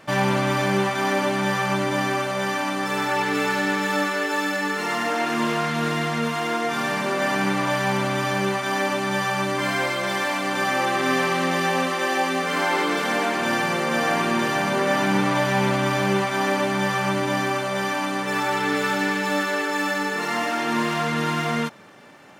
LEARNING - TWO BACKS MIX - FULL STRINGS & PAD
This is a part of the song who i consider is the most important in this mix version. There have 5 parts of the strings and pad, and the conformation if you listen attentionally.
pad, mix, backs, pads, two, learning, strings